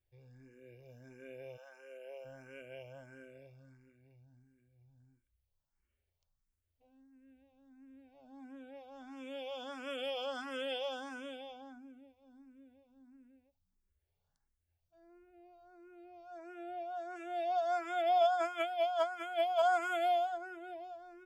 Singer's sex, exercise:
male, long tones